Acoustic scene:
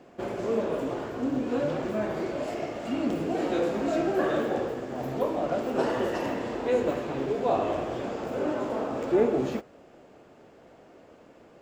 crowded indoor